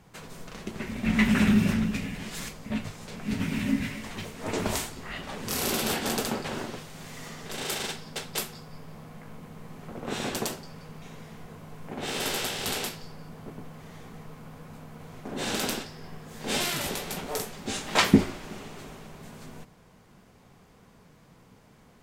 rolling office chair sitting standing up rolling again
Rolling office chair on tiles sitting in chair moving in chair squeeky chair rolling chair again.
furniture, Office, rolling, chair, squeeky, sitting